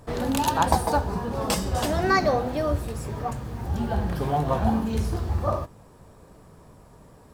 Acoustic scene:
restaurant